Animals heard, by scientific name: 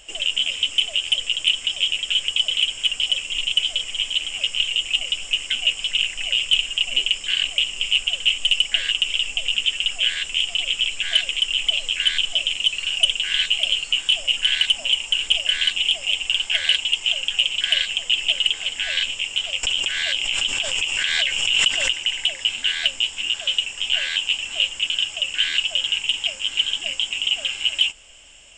Boana bischoffi, Leptodactylus latrans, Physalaemus cuvieri, Scinax perereca, Sphaenorhynchus surdus